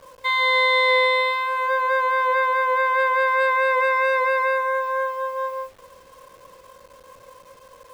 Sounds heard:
wind instrument and woodwind instrument, musical instrument, music